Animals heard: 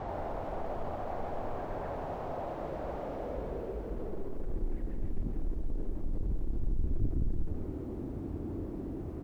Band-rumped Storm-Petrel